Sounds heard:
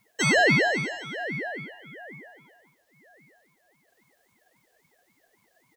keyboard (musical), musical instrument, music